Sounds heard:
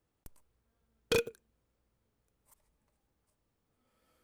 burping and eructation